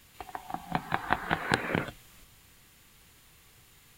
The sound of a steel ball rolling down a ramp with rubber bands spaced unequally apart.
Recorded with my phone, an LG-V30 and trimmed using Audacity.